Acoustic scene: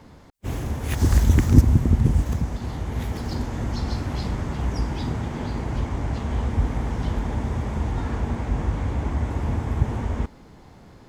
residential area